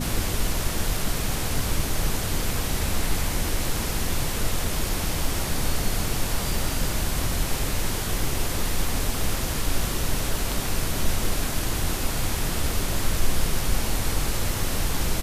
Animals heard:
Black-throated Green Warbler